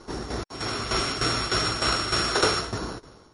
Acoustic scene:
cafe